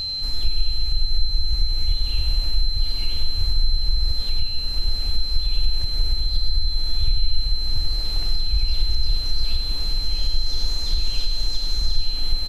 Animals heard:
Eastern Wood pewee, Ovenbird, Red-eyed Vireo